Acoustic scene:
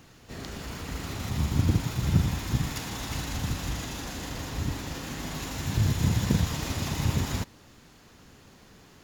street